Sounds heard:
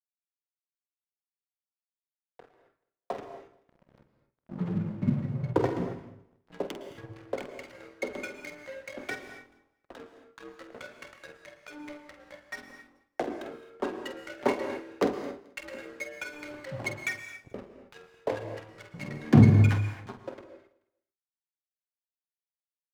door open close, footsteps, phone ringing